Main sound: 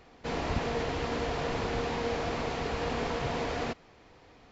fan